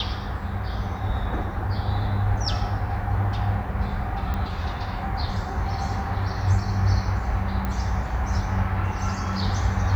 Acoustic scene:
park